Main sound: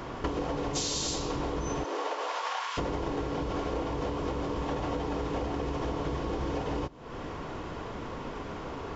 pump